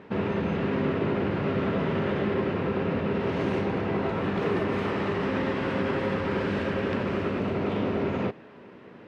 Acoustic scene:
bus